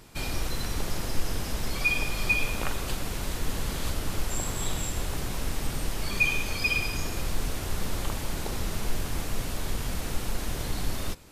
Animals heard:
Blue Jay, Golden-crowned Kinglet, Winter Wren